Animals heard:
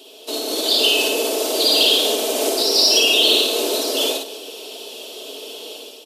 Eastern Phoebe, Red-eyed Vireo